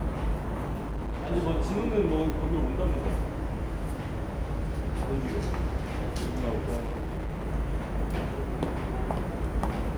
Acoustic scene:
subway station